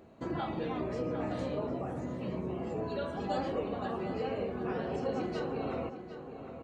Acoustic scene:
cafe